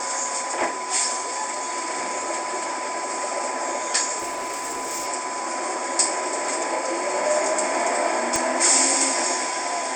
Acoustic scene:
bus